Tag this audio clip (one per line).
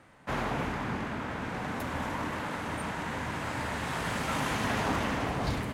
bridge
tower
doppler
traffic
london